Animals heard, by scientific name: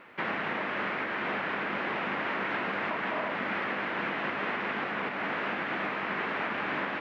Chorthippus mollis